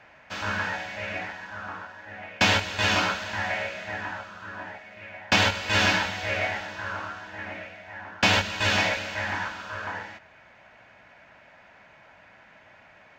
dnb phasin chord (consolidated)
delay, chord, atmospheric, sample, phaser, modulation, reverb, sampler, ambient, fl-studio, dnb, jungle, drum-and-bass